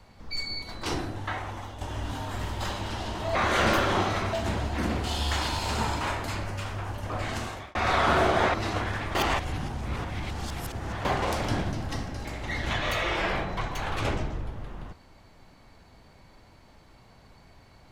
Old Garage Door Closing [Outside]
garage door opening - recorded from outside